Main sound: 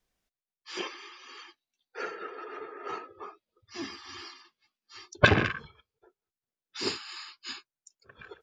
sigh